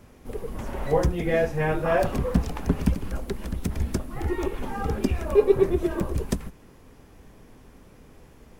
It is about people laughing and talking